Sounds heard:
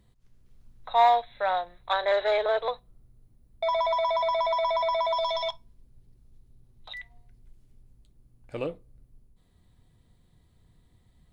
telephone, alarm